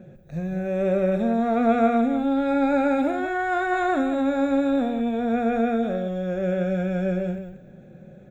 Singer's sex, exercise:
male, arpeggios